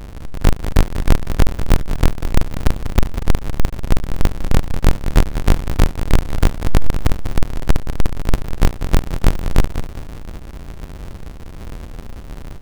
To create this sound I use only with sounds effect on Audacity. With I cut the sound, I repeated it 3 times I changed the sound amplification. I increased the bass and lowered the treble. Finally I add a rhythm track.